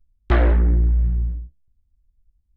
Bass stab made in serum